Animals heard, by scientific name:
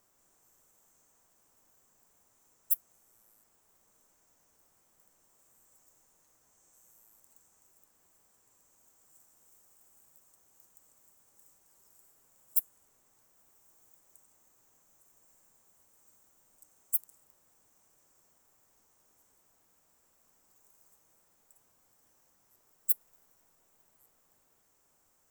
Steropleurus andalusius